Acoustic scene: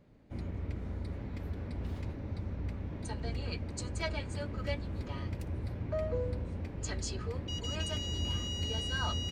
car